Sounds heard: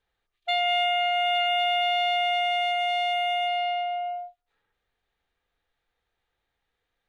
wind instrument and woodwind instrument, musical instrument, music